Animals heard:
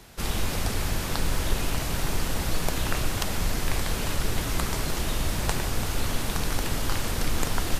Red-eyed Vireo